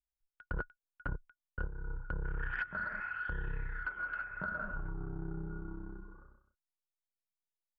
Broken Transmission Pads: C2 note, random gabbled modulated sounds using Absynth 5. Sampled into Ableton with a bit of effects, compression using PSP Compressor2 and PSP Warmer. Vocals sounds to try to make it sound like a garbled transmission or something alien. Crazy sounds is what I do.
ambient, artificial, atmosphere, cinematic, dark, drone, electronic, evolving, experimental, glitch, granular, horror, industrial, loop, pack, pads, samples, soundscape, space, synth, texture, vocal